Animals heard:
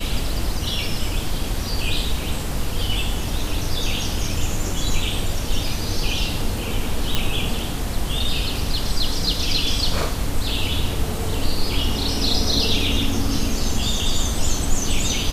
Black-and-white Warbler, Blackburnian Warbler, Chestnut-sided Warbler, Common Yellowthroat, Indigo Bunting, Mourning Warbler, Ovenbird, Red-eyed Vireo